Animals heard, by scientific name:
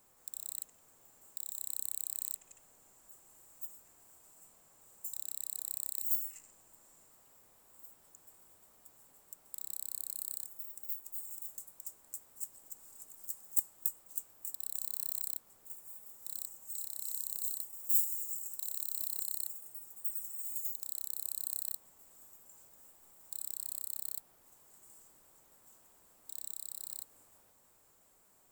Nemobius sylvestris